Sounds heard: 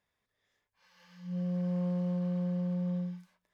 wind instrument and woodwind instrument, musical instrument, music